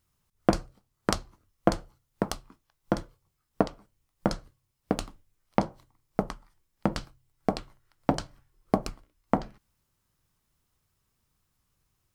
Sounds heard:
walk and footsteps